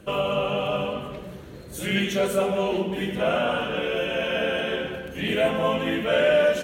DALMATION MEN SINGING
Men from the region of Dalmatia in Croatia, singing Dalmatian folk songs.
OWI, FIELD